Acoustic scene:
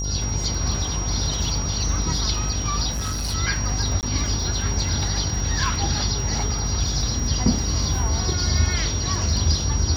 park